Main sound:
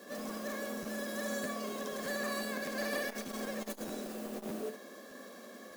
mosquito